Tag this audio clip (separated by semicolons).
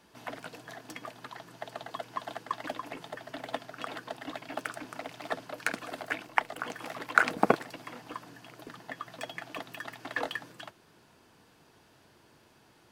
morning-routine; kitchen; gurgling; Coffee